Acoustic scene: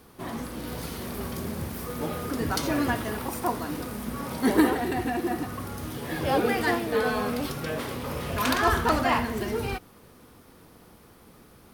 restaurant